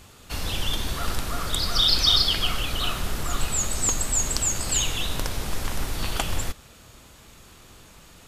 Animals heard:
American Crow, Black-and-white Warbler, Mourning Warbler, Red-eyed Vireo